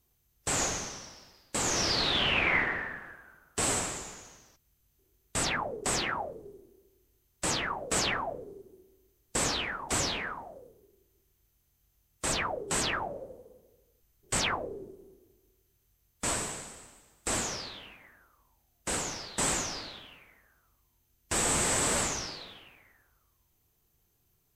miscellaneous scifi effects I di with clavia nordlead2
synthesis, synthetic, unsorted, scifi, miscellaneous